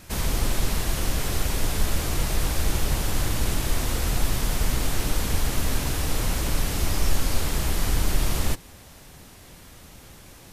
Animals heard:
Magnolia Warbler